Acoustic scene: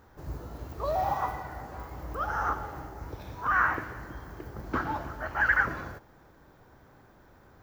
residential area